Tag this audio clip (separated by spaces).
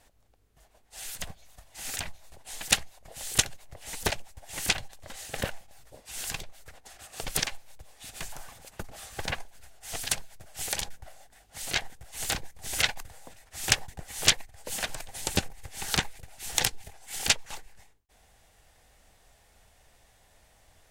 flip book fast turn flipping pages page